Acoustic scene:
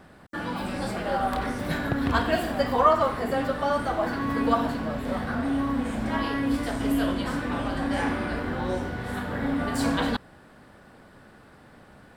cafe